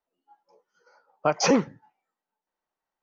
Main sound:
sneeze